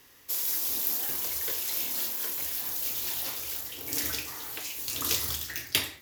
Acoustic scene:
restroom